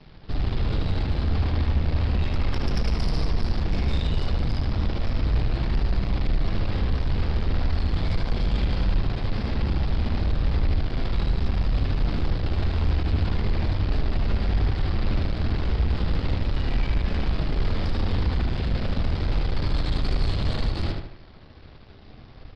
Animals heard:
Common Yellowthroat, Wood Thrush, unidentified bird